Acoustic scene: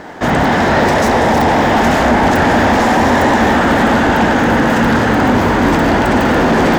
street